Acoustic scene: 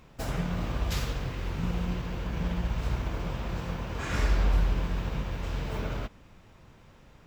cafe